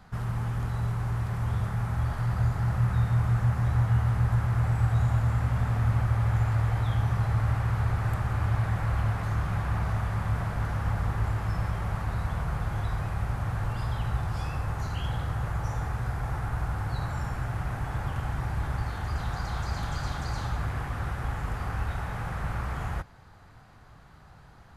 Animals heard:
Gray Catbird, Ovenbird